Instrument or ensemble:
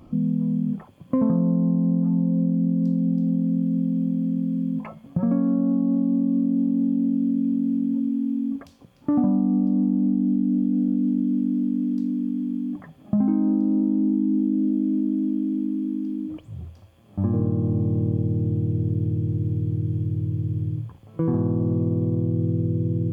electric guitar